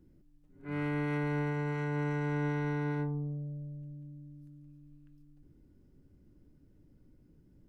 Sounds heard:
bowed string instrument, musical instrument, music